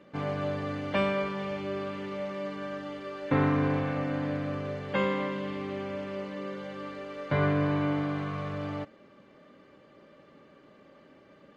pianomotive (with strings)
A calm piano musical motive that can be used as a soundtrack. This version contains simple strings lines to add some complexity.